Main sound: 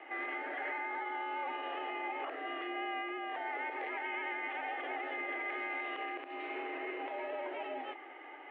mosquito